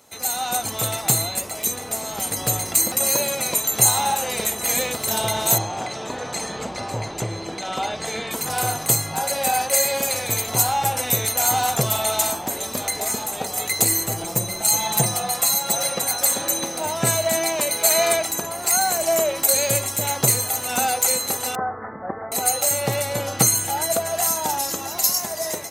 Hare Krishna Street Musicians
recorded on a Sony PCM D50
xy pattern
Hare, Street